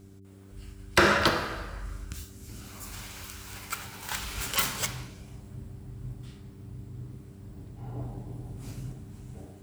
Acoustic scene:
elevator